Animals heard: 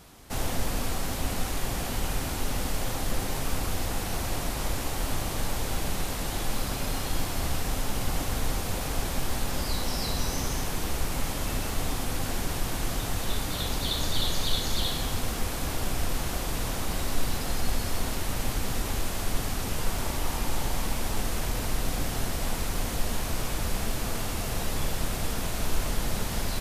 Black-throated Blue Warbler, Hairy Woodpecker, Ovenbird, Yellow-rumped Warbler